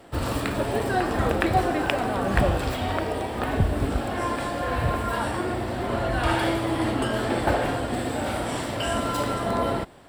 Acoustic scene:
crowded indoor